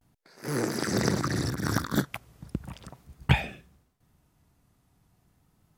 Drinking a glass of water. Cleaned with floorfish.